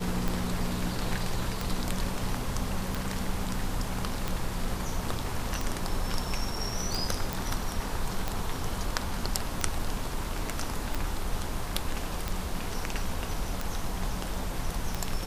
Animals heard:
Black-throated Green Warbler, Ovenbird, Red Squirrel